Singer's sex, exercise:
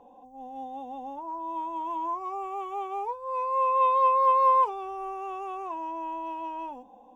male, arpeggios